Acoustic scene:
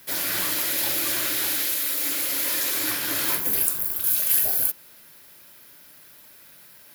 restroom